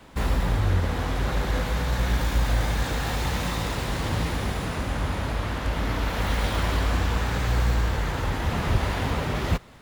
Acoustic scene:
street